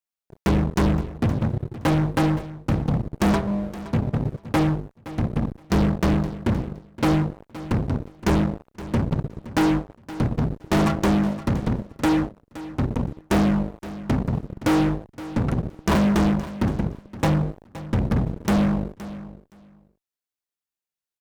Extreme frequency for testing your ears and tweeters
ear, tones, high, test